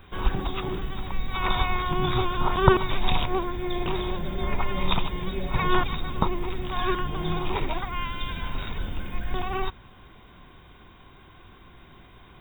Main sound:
mosquito